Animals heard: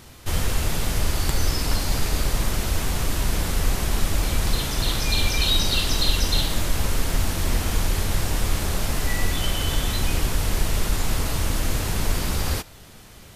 Dark-eyed Junco, Hermit Thrush, Ovenbird